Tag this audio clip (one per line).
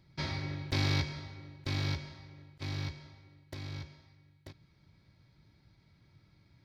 drums
filter
free
guitar
loops
sounds